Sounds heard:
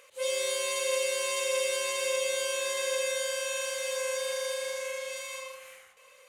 harmonica, musical instrument, music